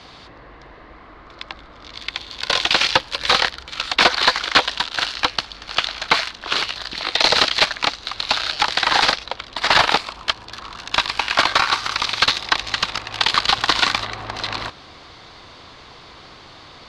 Breaking a sheet of ice underfoot. Recorded using a pair of Soundman OKM microphones (dangled) and into a Sony PCM D50.
cracking, frozen, crack, ice